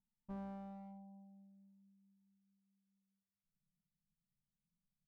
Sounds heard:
bowed string instrument, musical instrument, music